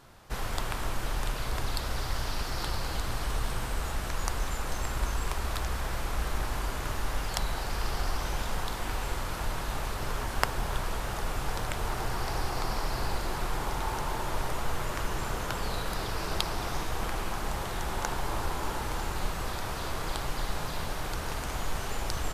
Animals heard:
Black-throated Blue Warbler, Blackburnian Warbler, Ovenbird, Pine Warbler